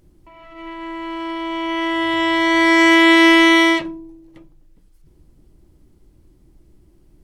Cello - E4 - bad-dynamics
Part of the Good-sounds dataset of monophonic instrumental sounds.
instrument::cello
note::E
octave::4
midi note::52
good-sounds-id::4395
Intentionally played as an example of bad-dynamics
E4, cello, good-sounds, multisample, neumann-U87, single-note